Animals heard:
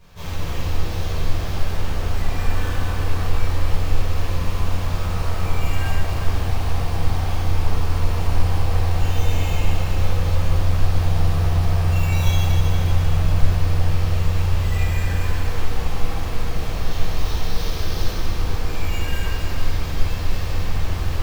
Ovenbird, Wood Thrush